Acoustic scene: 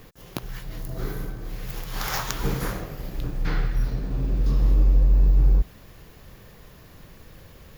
elevator